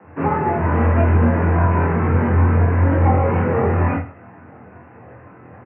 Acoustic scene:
cafe